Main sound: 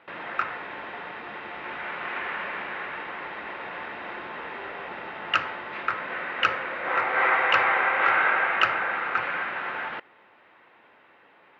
valve